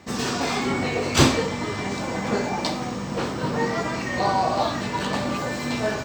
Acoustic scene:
cafe